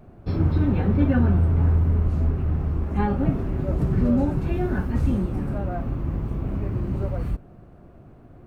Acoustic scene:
bus